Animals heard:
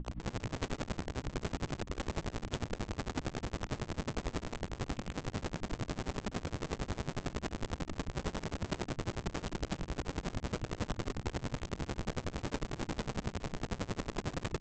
Black-and-white Warbler, Eastern Wood pewee, Ovenbird, Red-eyed Vireo